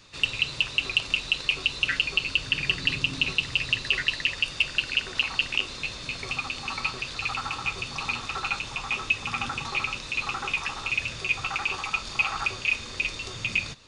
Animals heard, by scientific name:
Boana bischoffi, Boana faber, Boana prasina, Elachistocleis bicolor, Sphaenorhynchus surdus